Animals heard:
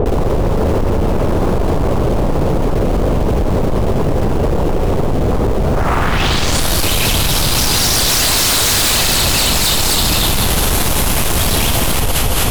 American Crow, American Robin, Ovenbird, Wood Thrush